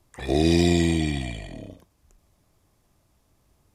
Demon Oooh
A demon saying 'ooooh'.
Satan, Hell, Demonic, Devil, Gasp, Hellish, Breathing, Chirp, Imp, Idle, Demon, Monster, Breathe, Moan, Idling, Breath